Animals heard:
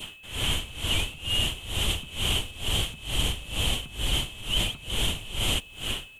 Blue-naped Mousebird